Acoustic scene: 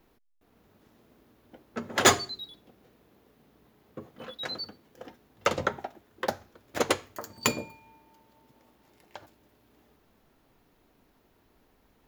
kitchen